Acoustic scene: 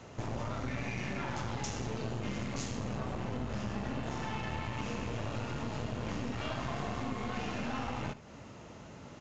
crowded indoor